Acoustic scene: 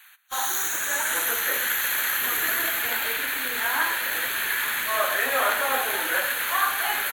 restaurant